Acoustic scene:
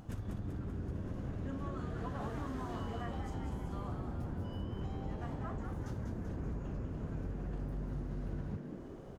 bus